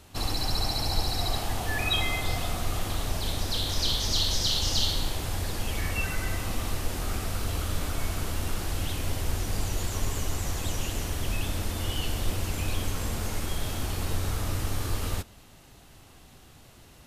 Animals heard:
Black-and-white Warbler, Blackburnian Warbler, Ovenbird, Pine Warbler, Rose-breasted Grosbeak, Wood Thrush